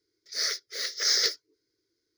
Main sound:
sniff